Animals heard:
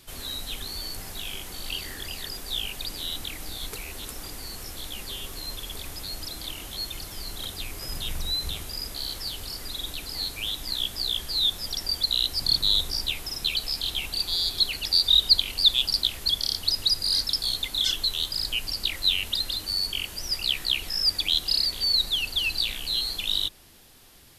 Eurasian Skylark, Hawaii Amakihi